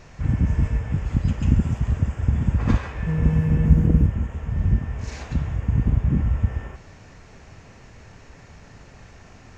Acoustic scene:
residential area